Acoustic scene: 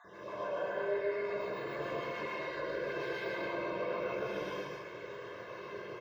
cafe